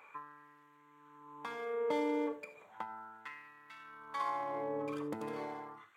off timing abstract strum
Yamaha acoustic through USB microphone to laptop. An odd timed phrase.
chord, phrase, guitar